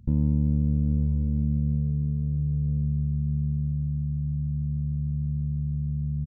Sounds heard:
bass guitar, guitar, plucked string instrument, musical instrument, music